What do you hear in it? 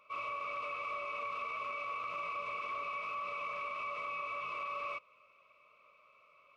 atmosphere noise 005
White noise processed with FIR-filter.